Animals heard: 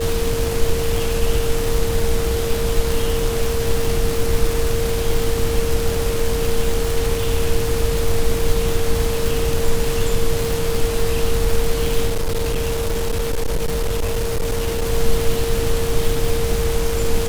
Blackburnian Warbler, Red-eyed Vireo